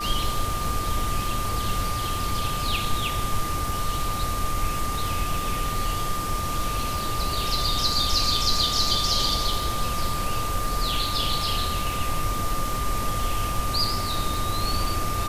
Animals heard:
Blue-headed Vireo, Eastern Wood pewee, Mourning Warbler, Ovenbird